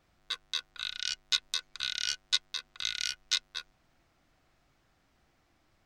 Guirro played by me for a song in the studio.
rhythm, percussion, guirro, latin